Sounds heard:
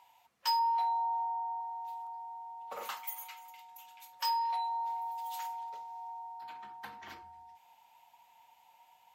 bell ringing, door open close, keyboard typing, keychain